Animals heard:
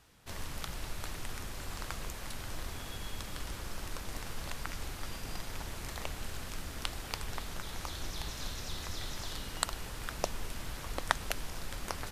Ovenbird